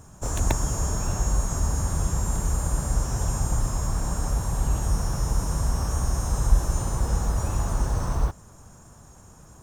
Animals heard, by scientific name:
Neotibicen canicularis